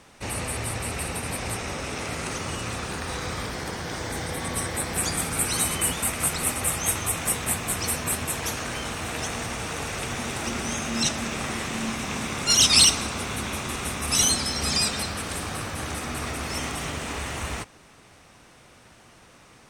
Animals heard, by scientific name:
Yoyetta celis